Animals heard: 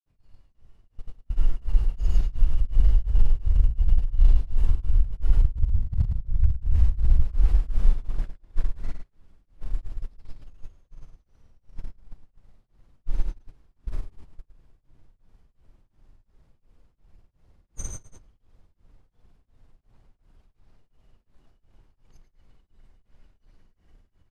Black-headed Saltator, Rufous-tailed Hummingbird